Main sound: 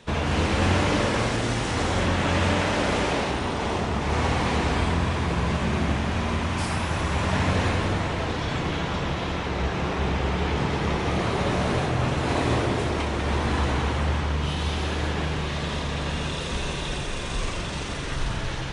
truck